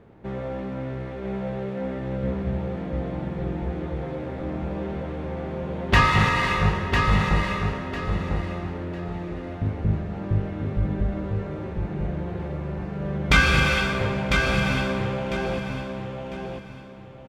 muvibeat5 130BPM
made with vst instruments
ambience, ambient, atmosphere, background, background-sound, beat, cinematic, dark, deep, drama, dramatic, drone, film, hollywood, horror, mood, movie, music, pad, scary, sci-fi, soundscape, spooky, suspense, thrill, thriller, trailer